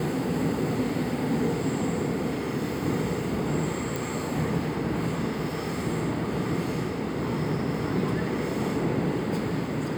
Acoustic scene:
subway